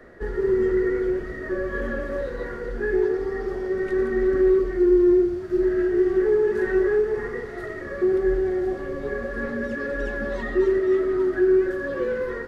Mae Hong Son Park
I was awoken at 6am by this noise/music coming from the local park. There was some kind of fitness event going on that lasted til about midday, looping this over and over.
Thailand, Field-recording, Travel